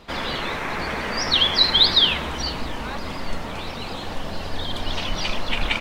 reed singing in canes
birds, reed, sing